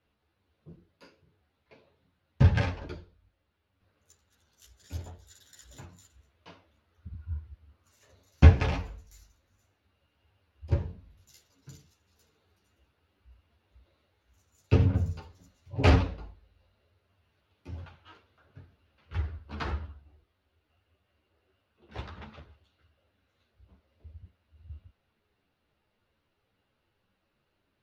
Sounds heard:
door open close, keychain, wardrobe drawer open close